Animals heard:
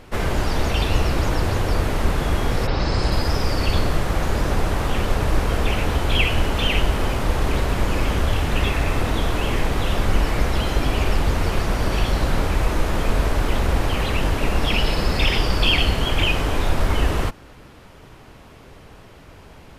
American Robin, Hermit Warbler, Orange-crowned Warbler, Western Tanager